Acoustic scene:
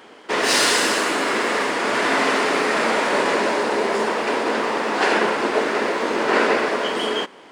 street